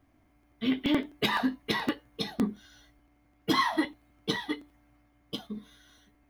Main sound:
cough